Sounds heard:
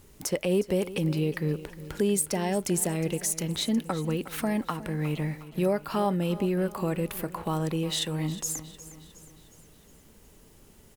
female speech and woman speaking, speech, human voice